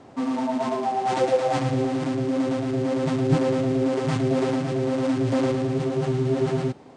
Feedback-System-with-distortion 18-Jul-2010
Sound created in Ableton Live by a feedbacking system. Can't remember any details.
The sound is harsher than previous sounds in the pack. I think there is some sort of pitch changing effect and a distortion in the feedback loop.
I played with volumes and effects parameters in realtime to produce this sound.
If trying something like this always place a limiter on the master channel... unless you want to blow your speakers (and your ears) !
Created Jul 2010.